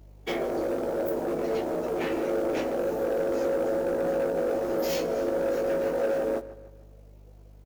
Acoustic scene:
restroom